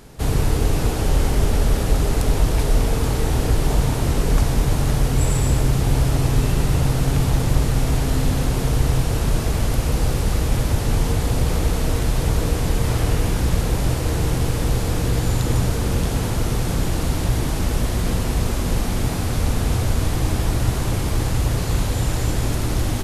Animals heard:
Cedar Waxwing